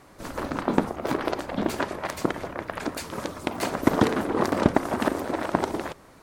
flag flaps back and forth between 2 flags in high wind on mountain good crisp fabric detail
2, back, between, crisp, fabric, flag, flags, flaps, forth, high, mountain, wind